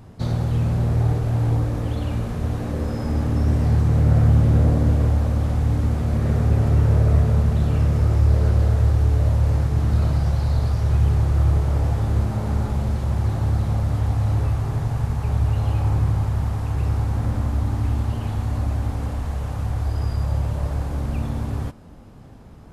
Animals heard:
Brown-headed Cowbird, Common Yellowthroat, Ovenbird, Red-eyed Vireo